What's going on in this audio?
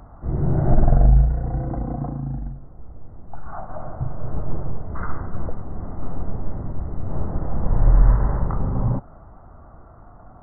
BEAULIEU Sarah 2015 2016 yhtem
What if we could hear sounds from another planet ?
In this imaginary place, people can visit zoos under water. Here is the sound of a Yhtem, recorded by a visitor from inside his personal submarine. The recording device was found by a member of the zoo staff, as it was floating over the water. It gave no more informations about what happened to the visitor, except that according to several monster's specialists, the Yhtem « sounded hungry ».
In the real world, this sound was created using the sound of a very brief scream. At the background was a noisy street, and some cars were passing by.
I used two different screams and mixed them, before decreasing speed and tempo in Audacity.
X
Son « cannelé ».
Le son « d'arrière plan » est étouffé, plutôt doux, mais il y a des « accents » rugueux, acides, lors du grognement.
L'attaque est graduelle. On distingue quelques notes, différentes hauteurs. Variation scalaire.
water, creepy, roar, planet, fantasy, horror